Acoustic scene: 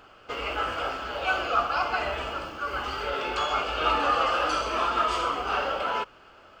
cafe